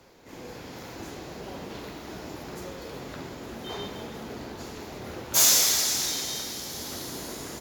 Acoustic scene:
subway station